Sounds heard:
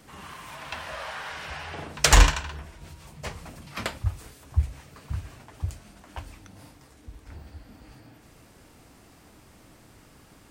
door open close, footsteps